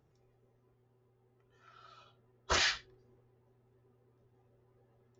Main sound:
sneeze